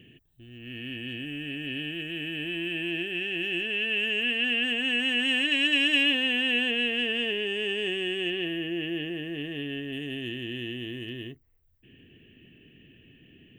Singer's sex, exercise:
male, scales